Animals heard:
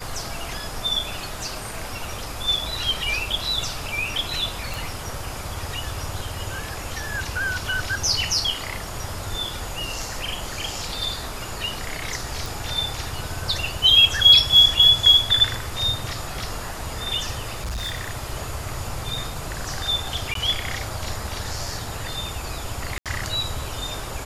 Thrush Nightingale